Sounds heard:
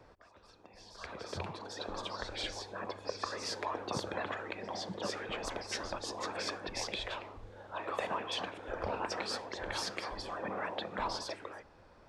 whispering, human voice